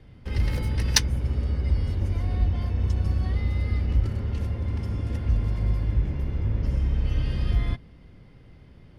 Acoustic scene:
car